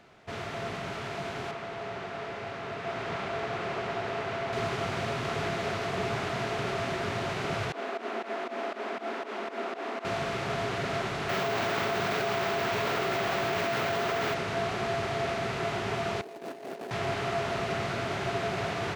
Ventillation ambience from Lillehammer Norway